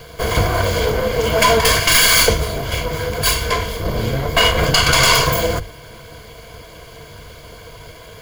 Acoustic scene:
restaurant